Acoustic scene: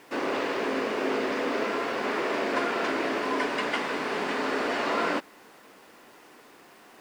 street